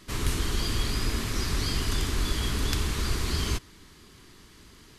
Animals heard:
American Goldfinch